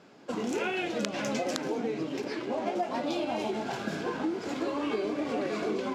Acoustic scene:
park